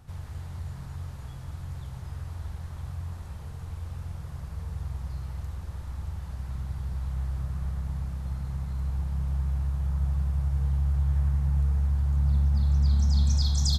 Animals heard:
Ovenbird